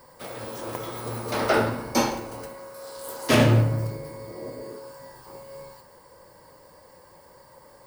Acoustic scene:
elevator